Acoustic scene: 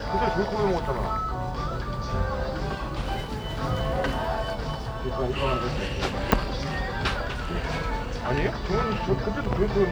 crowded indoor